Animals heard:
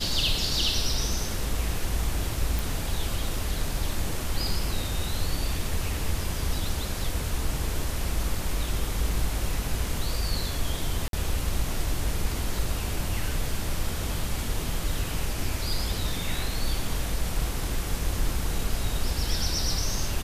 Black-throated Blue Warbler, Blue-headed Vireo, Chestnut-sided Warbler, Eastern Wood pewee, Ovenbird